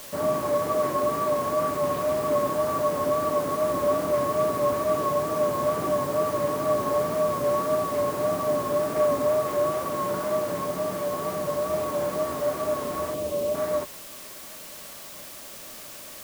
Ferry engine room
Recorded with a Zoom H2n on the Ferry to Samothraki, Greece.
eninge, ambient, deep